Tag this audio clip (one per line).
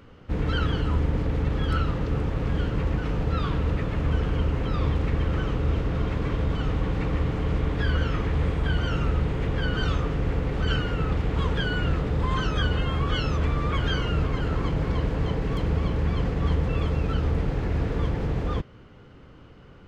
field-recording
flickr
harbour
ijmuiden
netherlands
northsea
seagulls
ship
ships